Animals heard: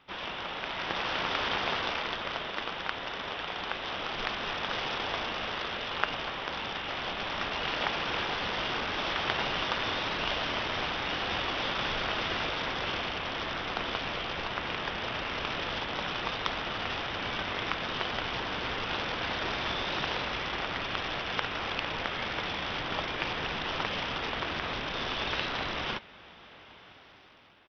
Black-throated Blue Warbler, Eastern Wood pewee